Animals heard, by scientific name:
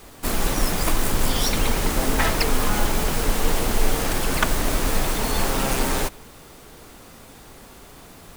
Chorthippus vagans